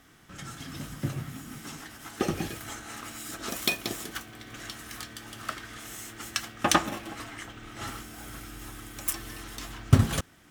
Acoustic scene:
kitchen